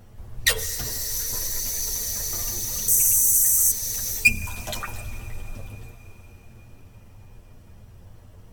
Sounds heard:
sink (filling or washing), water, domestic sounds and home sounds